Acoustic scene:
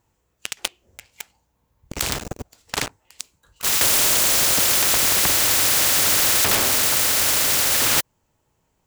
kitchen